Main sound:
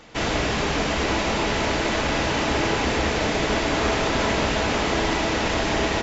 fan